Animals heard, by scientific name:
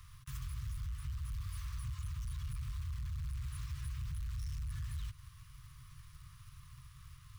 Velarifictorus micado